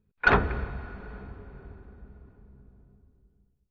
Tile of mistary
A fitting key for the gate to limbo
clonky, key